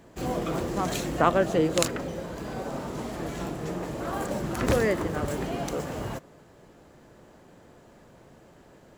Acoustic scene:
crowded indoor